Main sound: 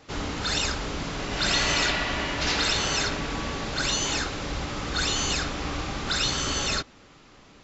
slide rail